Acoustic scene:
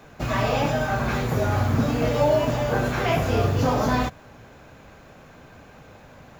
cafe